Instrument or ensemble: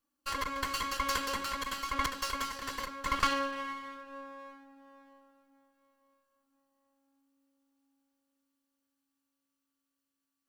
dan tranh